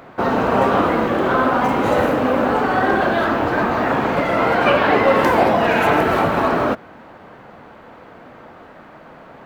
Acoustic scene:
crowded indoor